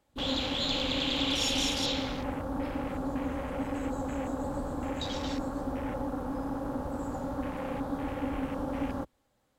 forest insects bees birds spring 1 XY
Unprocessed field recording of a continental forest in May. Birds and lots of insects.
birds, field-recording, forest, insects, nature